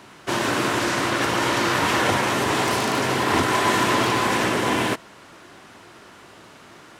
snowmobiles pull away constant noise